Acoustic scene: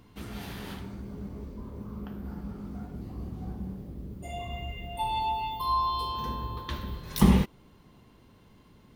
elevator